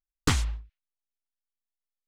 A club snare that I've used in a song. :) Thank you!
Made in Logic Express 9 by layering a snare on top of a clap and a kick.